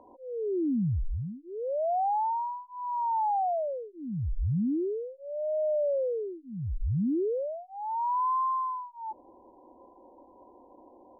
happy computer
This one actually was an accident. It's like what a baby computer would do if it wanted to babble.
The sound gets higher and higher but basically repeats after some time. (at first, it doesn't)
accident, happy, sinodial, joy, babble